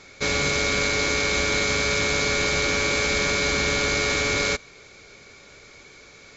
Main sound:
pump